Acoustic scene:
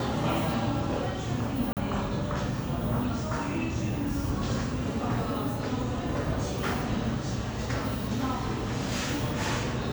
crowded indoor